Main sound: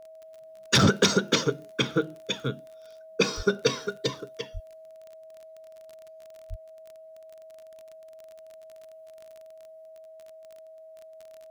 cough